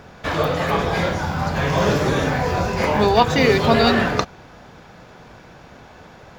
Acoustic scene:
crowded indoor